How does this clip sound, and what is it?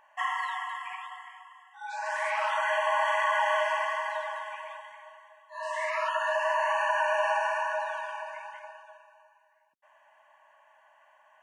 ambient, tense soundscapes and rumbles based on ambient/soundfield microphone recording inside a running train.
ambience, atmosphere, cinematic, dark, eerie, electronic, intro, metro, noise, processed, reverb, rumble, sci-fi, soundscape, strange, subway, theatre, train